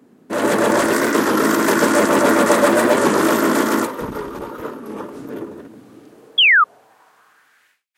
Recording of an electric pencil sharpener.